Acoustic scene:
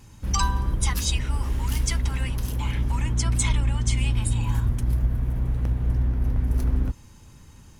car